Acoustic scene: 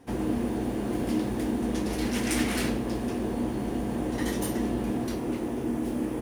cafe